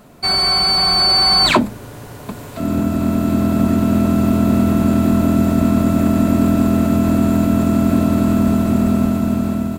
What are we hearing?
scanner epson V600
Recording of a busy working Epson V600 scanning a few 35mm film negatives. Lot's of adjusting sounds and transportation of the scanhead as the operation continues.
beep, beeping, belt, buzz, ccdarray, computer, digital, electromotor, electronic, filmscan, glitch, hardware, negativescan, noise, photoscan, scan, stabilizerbar, steppermotor